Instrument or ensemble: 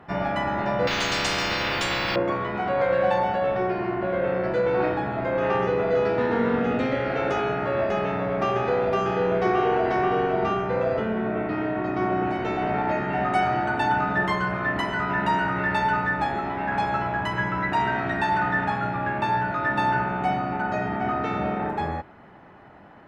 solo piano